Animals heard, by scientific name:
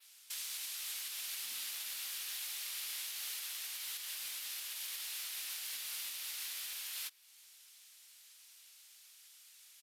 Arcyptera fusca